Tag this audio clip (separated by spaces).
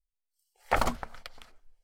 Flop Floor Book Throw